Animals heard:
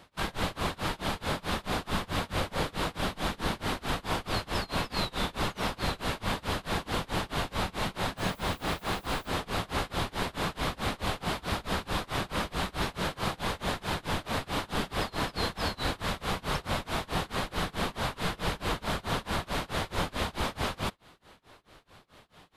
Cabanis's Ground-Sparrow